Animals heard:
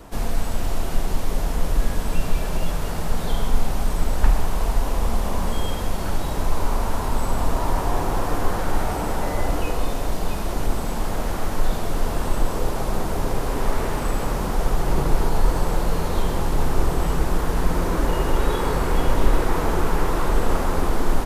Blue-headed Vireo, Hermit Thrush